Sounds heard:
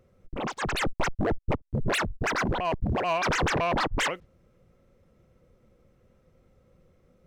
scratching (performance technique), musical instrument, music